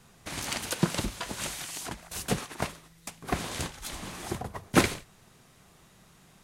Rummaging in closet
clatter, objects, random, rumble